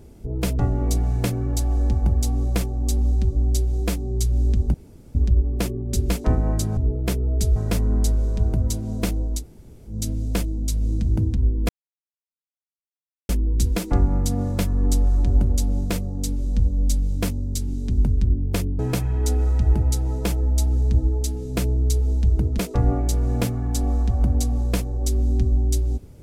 Chill background music for multiple purposes created by using a synthesizer and recorded with Magix studio. Edited with audacity.
Like it?